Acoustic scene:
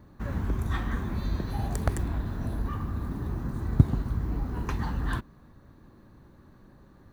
park